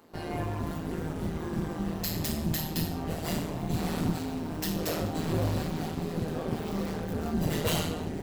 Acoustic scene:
cafe